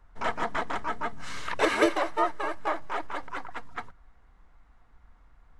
this is audio of my sis laughing and inserted copied channels to make her sound more demonic (no background sound)